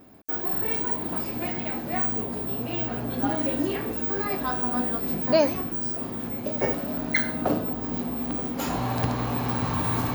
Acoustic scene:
cafe